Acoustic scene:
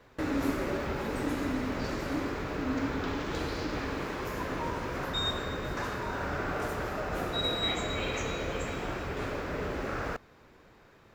subway station